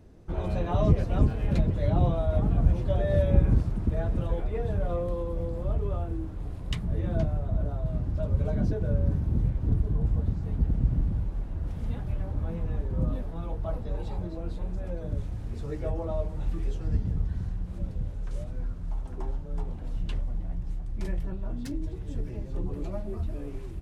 The sound of a cable car journey. This was a cable car in a tourist destination in Tenerife, so there is some background chatter in various languages.
hill, field-recording, background, cable-car